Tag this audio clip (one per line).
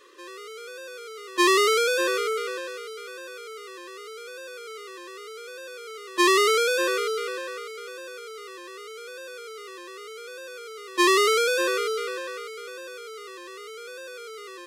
alarm
alert
alerts
arp12
cell
cell-phone
cellphone
mojo
mojomills
phone
ring
ring-tone
ringtone